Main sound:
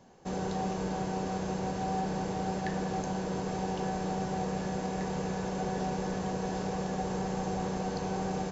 pump